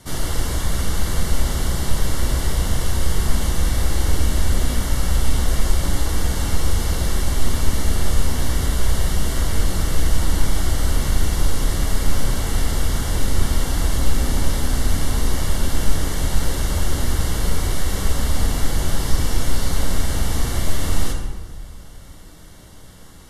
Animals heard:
Magnolia Warbler